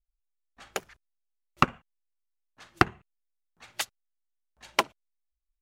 Impact Melon with target
Shooting a melon with a longbow, more of the target can be heard in this one.